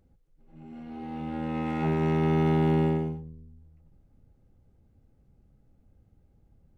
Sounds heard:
bowed string instrument, musical instrument, music